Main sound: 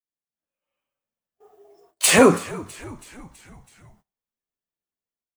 sneeze